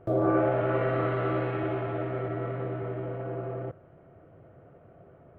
high gong
A higher-register gong strike sample, recorded in the field and later edited and processed